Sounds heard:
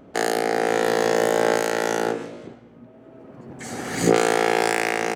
boat and water vehicle, vehicle